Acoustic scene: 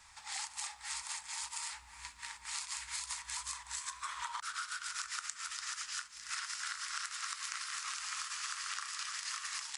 restroom